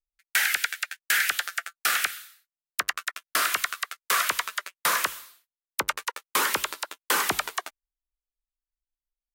20140914 attackloop 160BPM 4 4 loop1.4
This is a loop created with the Waldorf Attack VST Drum Synth and it is a part of the 20140914_attackloop_160BPM_4/4_loop_pack. The loop was created using Cubase 7.5. Each loop is a different variation with various effects applied: Step filters, Guitar Rig 5, AmpSimulator and PSP 6.8 MultiDelay. Mastering was dons using iZotome Ozone 5. Everything is at 160 bpm and measure 4/4. Enjoy!
electro, electronic, hard, loop, rhythmic